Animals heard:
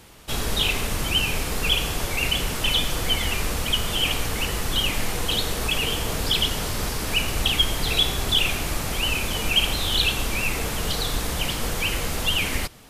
Black-headed Grosbeak, Spotted Towhee